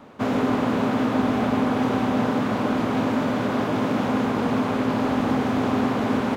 room tone depanneur corner store walk-in fridge open airy +start stop Montreal, Canada
open, stop, corner, tone, store, Canada, depanneur, airy, Montreal, room, start, walk-in, fridge